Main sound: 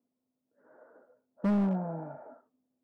sigh